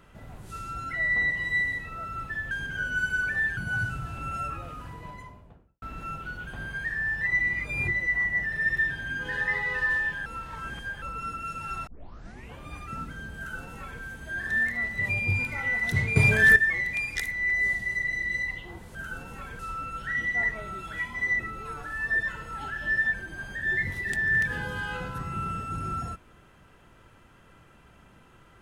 This is another recording from "Old Bell Park" in suburban Shanghai made on a weekday afternoon. This is primarily a recording of an outstanding flautist, but one can also identify the chirping of birds along with the sounds made by people sweeping the path. A small metal boat piloted by tourists can be heard bumping into the sides of a small, man-made river.